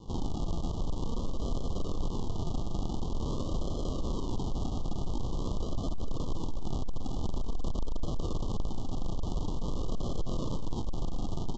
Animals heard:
Black-throated Green Warbler